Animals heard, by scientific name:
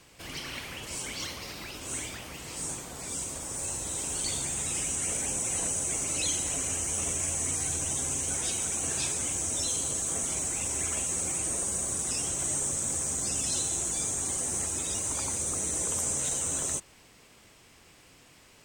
Aleeta curvicosta